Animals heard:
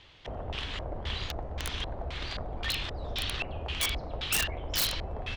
Black-capped Chickadee, Gray Catbird, Red-eyed Vireo